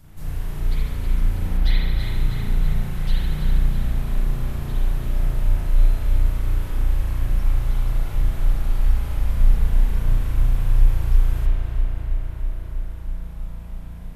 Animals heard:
Gray-crowned Rosy-Finch, White-crowned Sparrow